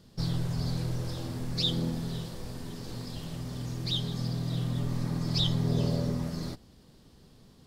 bird ambiance with motorcycle and church bells
field recording with lots of birds @ a village in Spain.
5th recording in a group of seven.